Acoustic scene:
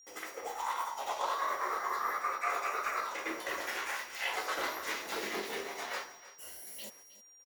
restroom